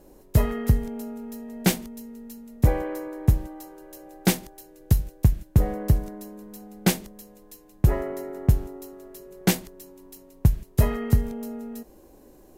Old School Hip-Hop Lead Loop
background, background-music, filler, hip-hop, lead, loop, music, Old, old-school, rap, tik-tok, underscore, vlog